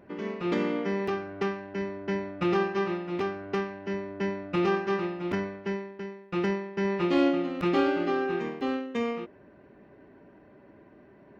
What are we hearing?
Jazz or blues piano samples.